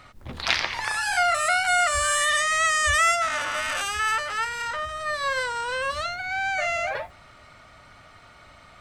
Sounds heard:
squeak